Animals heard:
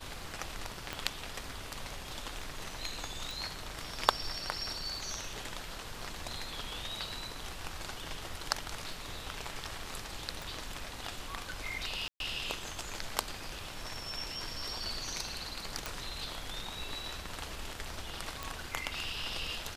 Black-throated Green Warbler, Blackburnian Warbler, Eastern Wood pewee, Pine Warbler, Red-winged Blackbird